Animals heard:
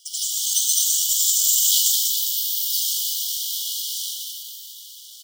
Eurasian Skylark, Hawaii Amakihi